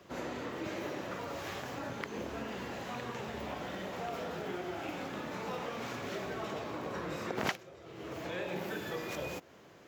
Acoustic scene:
crowded indoor